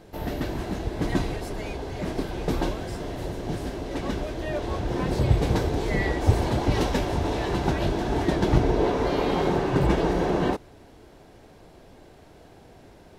A tuneful train whistle Trans-Mongolian express in northern Mongolia plus train chatter and a little track rhythm.